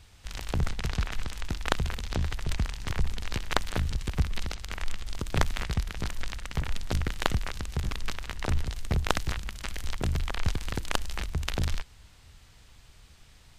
Repeating vinyl crackle, taken from a record without a cover (b. 1955)